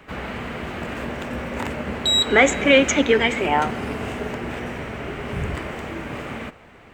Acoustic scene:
subway station